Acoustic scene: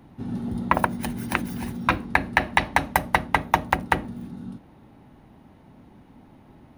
kitchen